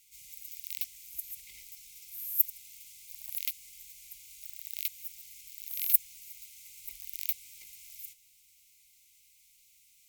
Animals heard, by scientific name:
Poecilimon gracilis